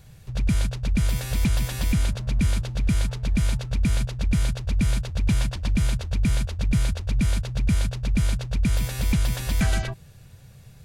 This is part of the Electro Experimental. Peace and tranquility (mild or Chilled TECHNO-HOUSE;).
and PSYCLE - recorded and developed October 2016. I hope you enjoy.